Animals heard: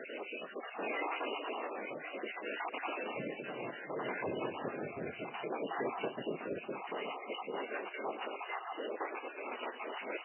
American Robin, unidentified bird